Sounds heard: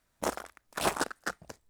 walk and footsteps